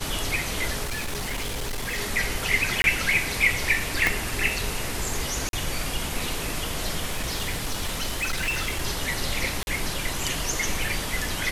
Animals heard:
Yellow-whiskered Greenbul